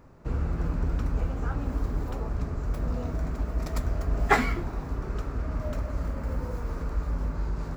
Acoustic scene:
bus